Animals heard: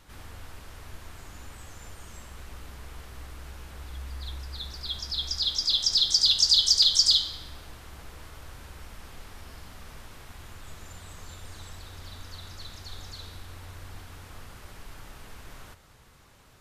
Blackburnian Warbler, Ovenbird